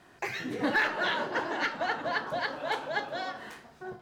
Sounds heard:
crowd, laughter, human group actions, human voice